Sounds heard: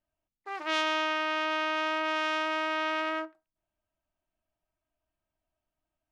trumpet, brass instrument, musical instrument, music